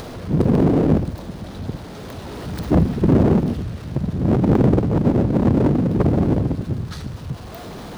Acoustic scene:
residential area